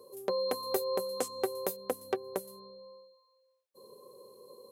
Hmasteraz130bpm FeelGoodTime A
130bpm, ambient, chill, feelgood, happy, loops